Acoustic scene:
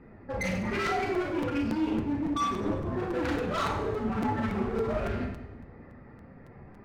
crowded indoor